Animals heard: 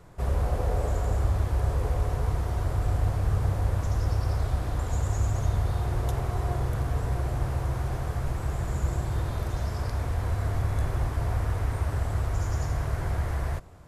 Black-capped Chickadee